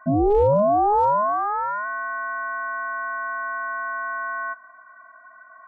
FM sine sweep upwards.